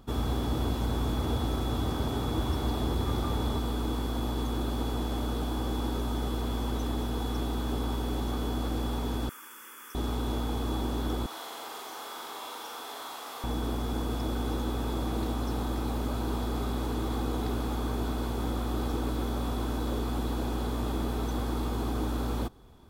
A noisy refrigerator